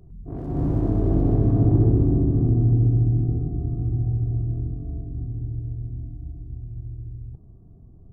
deep bass rumble 3
A distant bomb or deep bass rumble sound like deep bass rumble 2 but more resonant. Part of my Atmospheres and Soundscapes 2 pack which consists of sounds designed for use in music projects or as backgrounds intros and soundscapes for film and games.
bomb, electro, music, atmosphere, rumble, synth, ambience, boom, percussion, space, dark, city, processed, sci-fi, cinematic